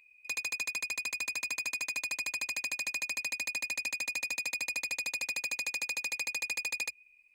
Sci-fi Gun Shot - Maths } Macro-Osc Mutable Inst. Braids
gun shot maths macro oscillator mutable braids instrument make noise sounds environment natural surrounding field-recording ambient ambience noise scrub sci fi
fi, gun, surrounding, macro, make, ambience, sci, oscillator, braids, environment, instrument, sounds, shot, natural, field-recording, noise, ambient, scrub, maths, mutable